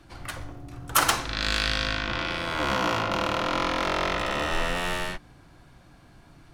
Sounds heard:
squeak